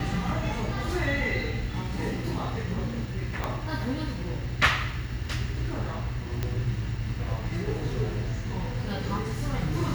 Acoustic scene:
cafe